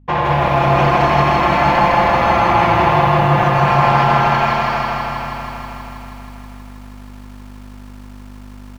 Sci Fi Hit
Sci-fi sound hit.
sound-design, impact, sci-fi, film, dark, cinematic